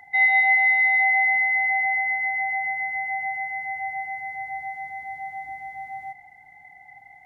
Medieval Bell G3
Medieval bell set built by Nemky & Metzler in Germany. In the middle ages the bells played with a hammer were called a cymbala.
Recorded with Zoom H2.
medieval, bell